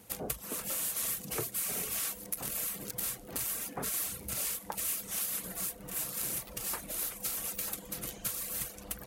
Sounds from objects that are beloved to the participant pupils at the Escola Basica of Gualtar, Portugal. The source of the sounds has to be guessed.